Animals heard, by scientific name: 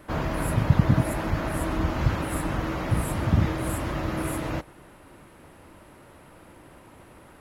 Cicadatra atra